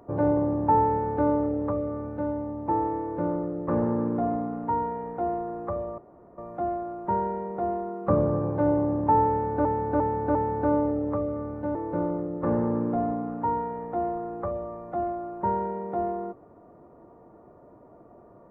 PNO Loop
Sad, soft piano loop. Loop was created by me with nothing but sequenced instruments within Logic Pro X.
dark, loop, loops, music, piano, sad, solo